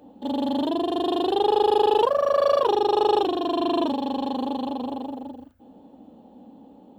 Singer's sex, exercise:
female, arpeggios